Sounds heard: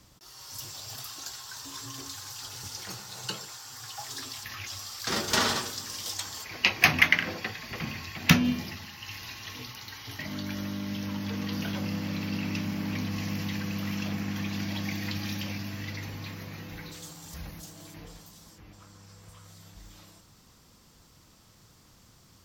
cutlery dishes, footsteps, microwave, running water